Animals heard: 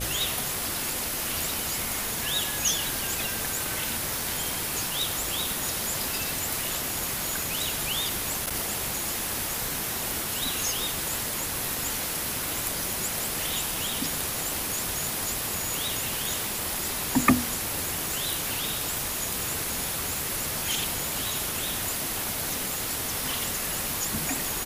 Red-backed Scrub-Robin